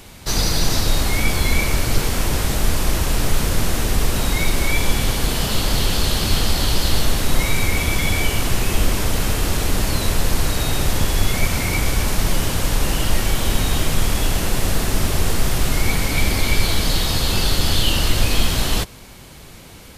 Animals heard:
Black-capped Chickadee, Black-throated Blue Warbler, Chestnut-sided Warbler, Ovenbird, Tufted Titmouse